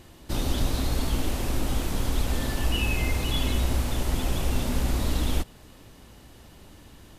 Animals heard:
Eastern Wood pewee, Hermit Thrush, Red-eyed Vireo